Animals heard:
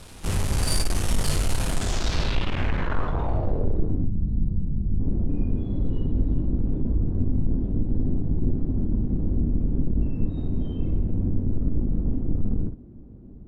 American Crow, Downy Woodpecker, Hermit Thrush, Ovenbird, Red-eyed Vireo, Winter Wren